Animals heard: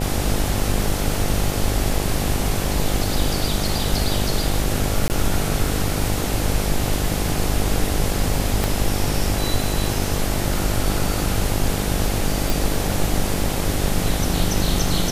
Black-throated Green Warbler, Ovenbird